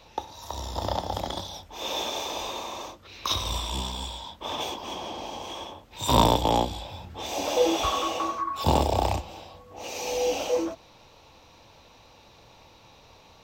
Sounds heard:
phone ringing